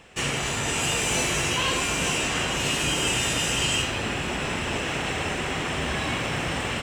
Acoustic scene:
residential area